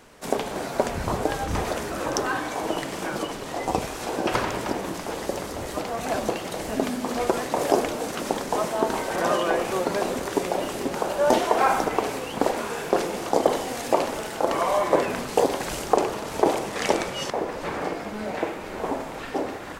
maastricht town sounds
Variation 1) Walking through the city of Maastricht. This was outside of the center, so it's not that crowded, you can even hear some birds. Still there's a bit of traffic driving around.
Recorded with Edirol R-1 & Sennheiser ME66.
people, place, center, walking, field-recording, chatting, driving, town, kids, cars, maastricht, birds, shopping, chattering, city, traffic, centre